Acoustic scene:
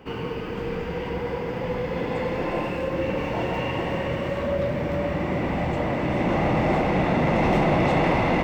subway